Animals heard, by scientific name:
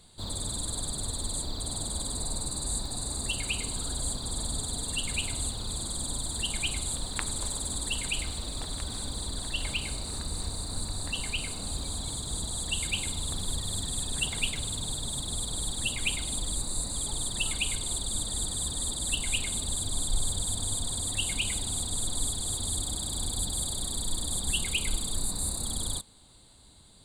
Atrapsalta furcilla